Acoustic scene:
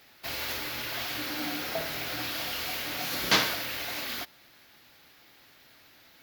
restroom